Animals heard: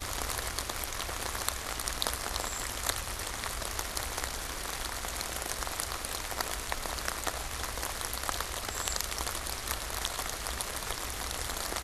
Brown Creeper